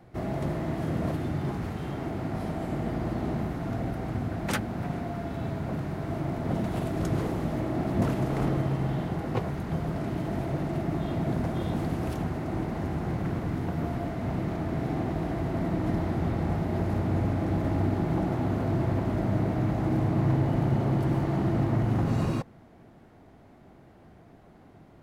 Car interior traffic 1
Sounds recorded from roads of Mumbai.